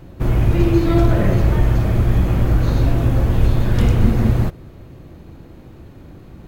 Academic Hall Atmosphere
The sound of a not-so-busy academic hall.
academic, atmosphere, hall, sound, wild